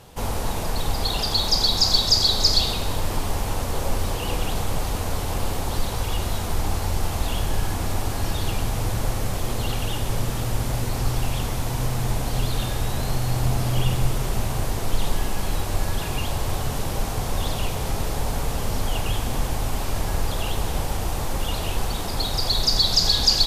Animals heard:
Eastern Wood pewee, Ovenbird, Red-eyed Vireo